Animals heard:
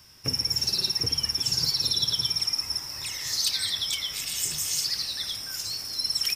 Chestnut Weaver, Red-backed Scrub-Robin